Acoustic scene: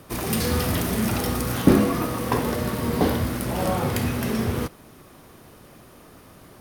restaurant